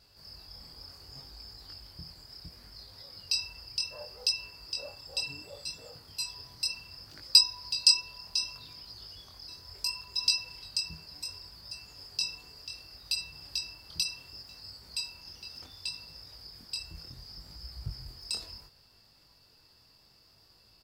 Sound of the cow's bell in the Galician mountains
Cows moving through the countryside shaking and ringing the bells they wear around their necks.
bell, bells, campana, campanilla, cow, ring, vaca, vacas